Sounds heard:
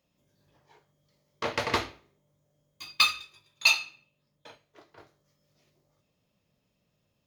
cutlery dishes